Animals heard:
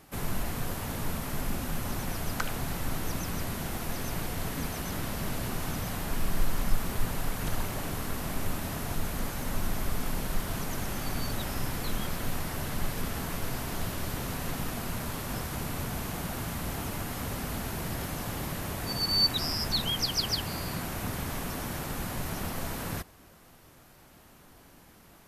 American Pipit, White-crowned Sparrow